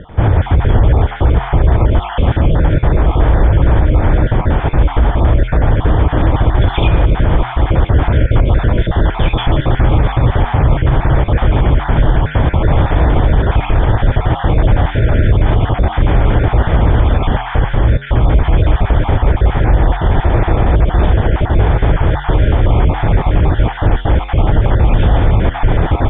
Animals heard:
Black-capped Chickadee, Ovenbird, Red-eyed Vireo